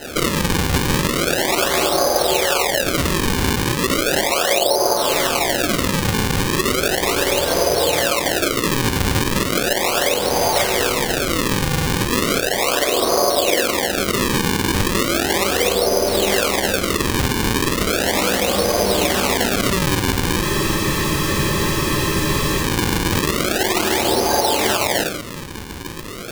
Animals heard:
Eurasian Skylark, Hawaii Amakihi